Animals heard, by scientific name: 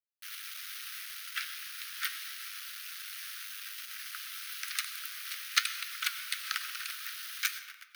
Rhacocleis poneli